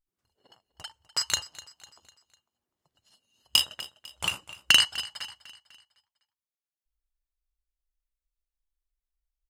Glass Bottles 03
Small pile of glass bottles clinked together.
CAD E100S > Marantz PMD661
glass-bottle, glass-bottles